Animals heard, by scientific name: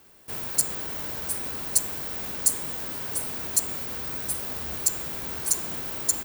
Eupholidoptera megastyla